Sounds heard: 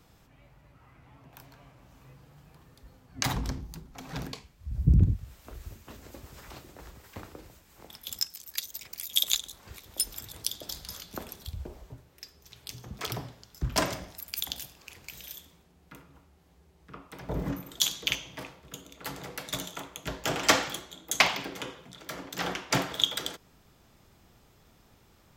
door open close, footsteps, keychain, window open close